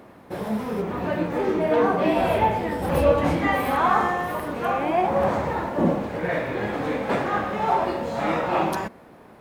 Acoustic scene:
restaurant